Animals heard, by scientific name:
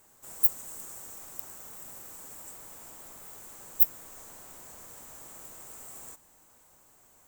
Steropleurus andalusius